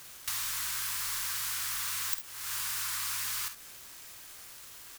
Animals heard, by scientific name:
Poecilimon jonicus